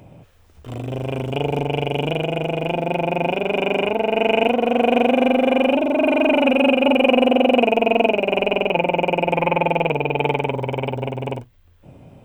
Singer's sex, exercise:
male, scales